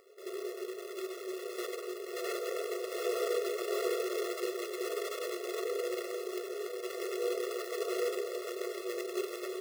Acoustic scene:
subway